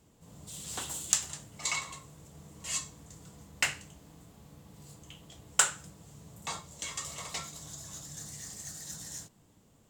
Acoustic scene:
restroom